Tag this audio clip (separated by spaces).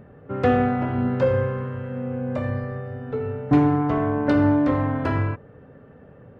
piano acoustic